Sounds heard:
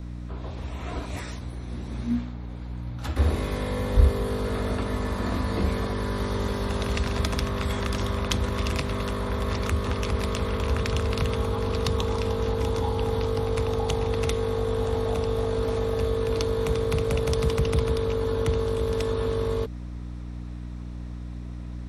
coffee machine, keyboard typing